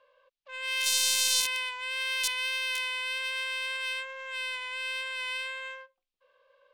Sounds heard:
trumpet, brass instrument, musical instrument, music